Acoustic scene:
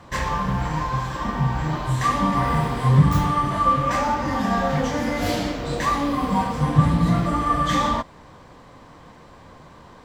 cafe